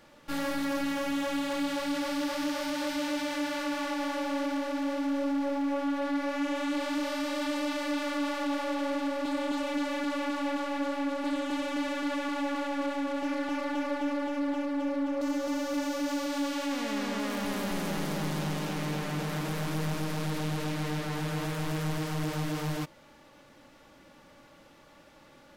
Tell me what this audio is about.
Ratatech Dark Noise tested with a VST delay. Just some tests playing with the VCO, LFO and filter
analog-synthesizer, delay, noise